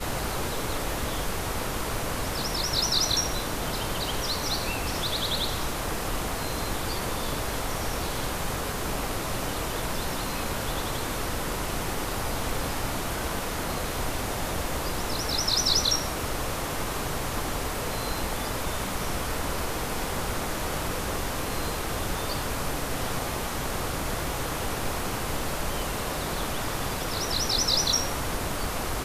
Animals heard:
Dusky Flycatcher, Fox Sparrow, MacGillivray's Warbler, Mountain Chickadee